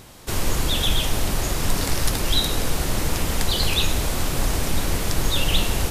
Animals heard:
Red-eyed Vireo